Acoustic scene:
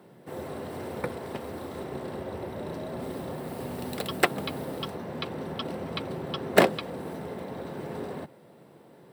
car